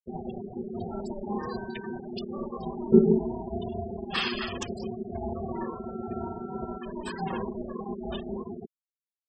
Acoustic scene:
restaurant